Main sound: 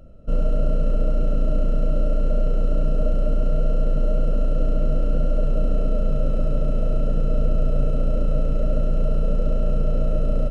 car